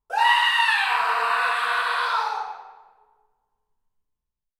Male Scream 8
Male screaming in a reverberant hall.
Recorded with:
Zoom H4n
agony, bronius, cry, dungeon, fear, human, jorick, male, pain, reverb, schrill, screak, scream, screech, shriek, squall, squeal, torment, yell